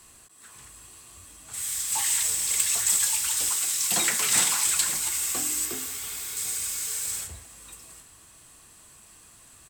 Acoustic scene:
kitchen